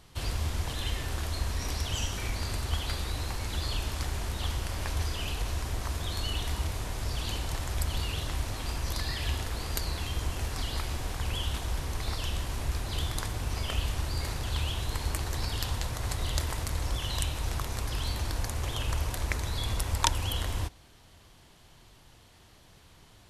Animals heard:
Eastern Wood-Pewee, Red-eyed Vireo, unidentified bird